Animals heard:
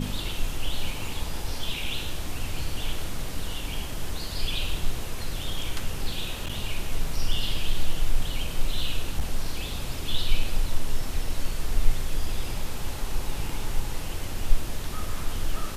American Crow, Red-eyed Vireo